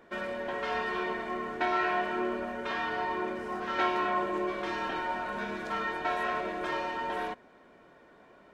Innenstadt 1b Kirche
Recording around the "Stefansplatz" in vienna.
vienna, stefansplatz, bells